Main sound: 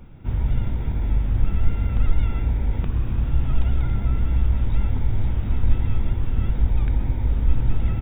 mosquito